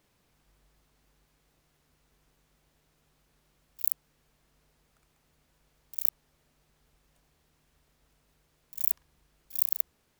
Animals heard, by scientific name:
Metrioptera saussuriana